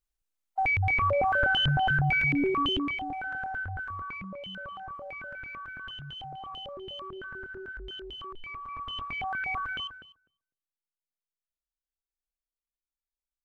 heavenly computer
Echoey bleeps and bloops - sounds like an old computer. "Heavenly" as the delay effect I put on it makes it sound sort of "dreamy" in a way.
bleep, computer, faked, old-technology